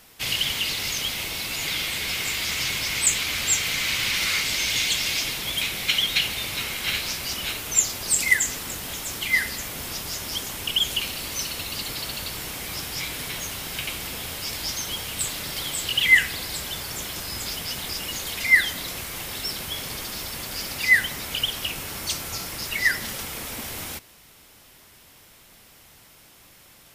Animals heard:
African Black-headed Oriole, Common Bulbul, Speckled Mousebird